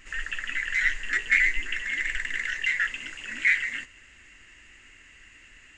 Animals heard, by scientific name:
Boana bischoffi, Leptodactylus latrans, Sphaenorhynchus surdus